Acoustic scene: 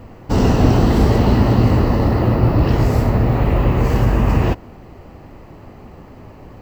street